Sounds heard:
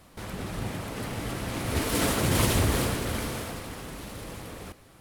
waves and surf, ocean, water